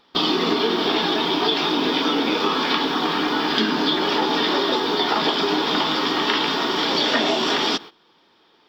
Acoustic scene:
park